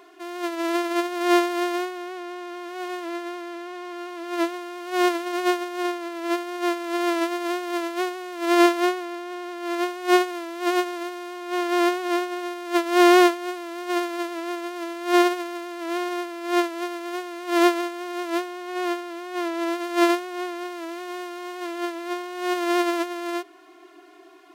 A quick simulation of a mosquito flying around I did in puredata (I couldn't find a suitable recording so tried making it )
Link to the pd patch:
bug, buzzing, fly, insect, mosquito, puredata, sound-fx, synth